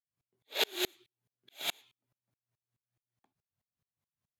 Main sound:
sniff